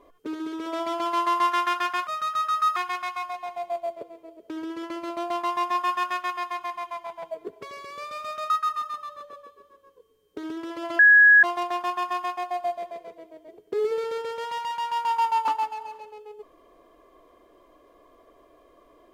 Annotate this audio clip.
trem wah
Sound is guitar into Danelectro tremolo and ME-30 on a wah setting. Not much else that I can remember. Another example of me trying to rip off Throbbing Gristle.
vocal, bend, voice, wah, tremolo, guitar